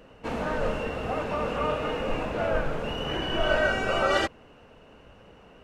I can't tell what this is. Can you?
A greek riot in Thessaloniki 2018
Greek, people, Police, protest, riot, Thessaloniki